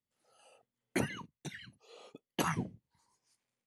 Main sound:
cough